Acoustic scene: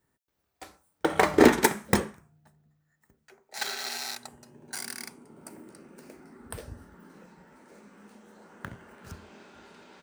kitchen